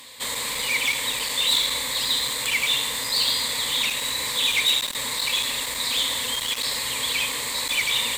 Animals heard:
Eastern Wood pewee, Red-eyed Vireo